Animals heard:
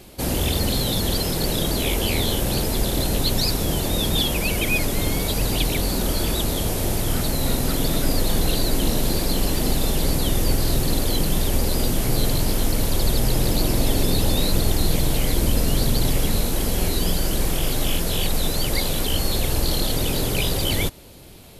Eurasian Skylark, Hawaii Amakihi